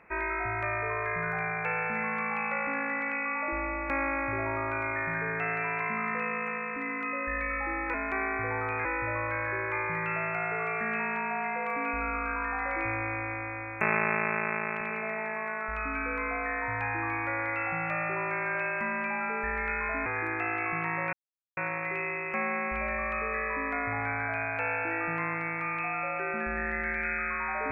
Whitney Music Box, variation 14.
First stereo variation. Two lines are used which are used to control panning.
Music generated using my own syd synthesis software.